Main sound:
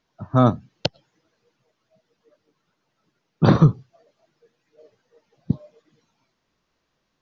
cough